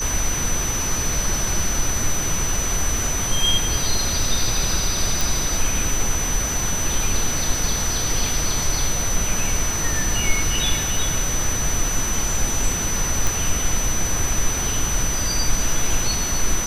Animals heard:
Blackburnian Warbler, Dark-eyed Junco, Hermit Thrush, Ovenbird, Red-eyed Vireo